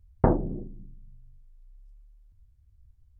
Shaman Hand Frame Drum 12
Shaman Hand Frame Drum
Studio Recording
Rode NT1000
AKG C1000s
Clock Audio C 009E-RF Boundary Microphone
Reaper DAW
shamanic, percussive, hand, shaman, percs, drums, percussion